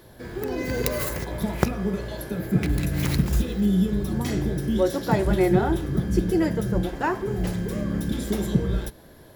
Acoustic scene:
restaurant